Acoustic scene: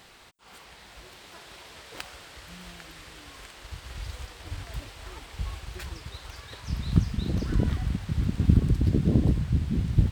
park